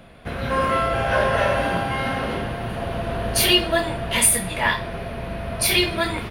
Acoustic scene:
subway